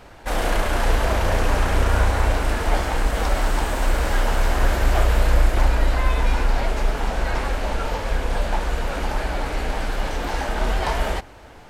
LA RAMBLA street ambience horse and chariot barcelona
This recording is done with the roalnd R-26 on a trip to barcelona chirstmas 2013.
street, cars, people, car, city, f, field-recording, traffic